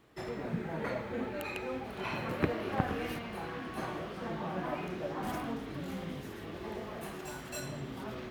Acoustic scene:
crowded indoor